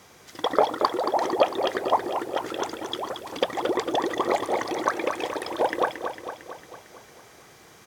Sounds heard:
water, liquid